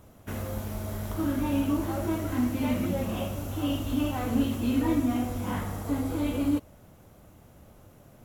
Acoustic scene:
subway station